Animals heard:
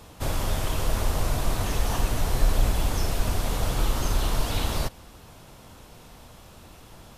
Ovenbird